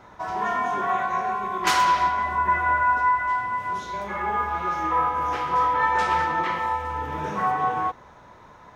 walking in a street in guimaraes portugal with microphones in my ears.